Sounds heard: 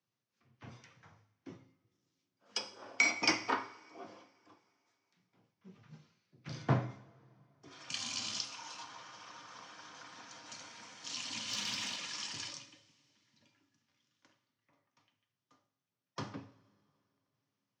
cutlery dishes, footsteps, running water, wardrobe drawer open close